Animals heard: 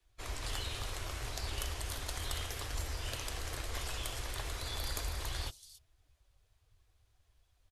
Eastern Wood-Pewee, Red-eyed Vireo